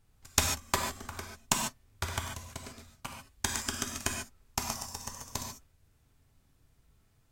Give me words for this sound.
With exhuberant rage, the keyboard is mashed upon. Recorded in stereo with a Blue Yeti, using a 17 inch lenovo laptop.